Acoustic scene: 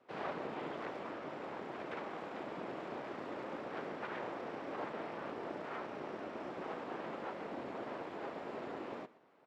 subway